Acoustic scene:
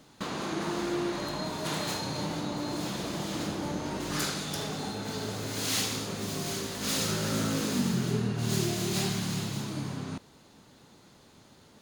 restaurant